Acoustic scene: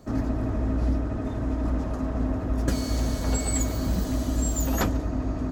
bus